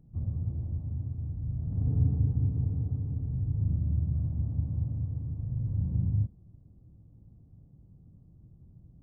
ship interior
A soundscape for a large, thrumming ship, perhaps adrift in deep space... Made from a recording of my cat purring, with lots of reverb added and a pitch-shift.
ship, space, spaceship, sci-fi, atmospheres, SciFi